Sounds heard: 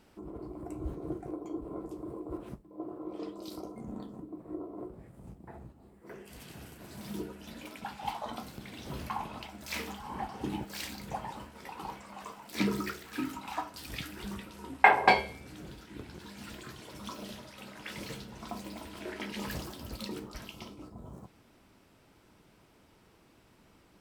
cutlery dishes, running water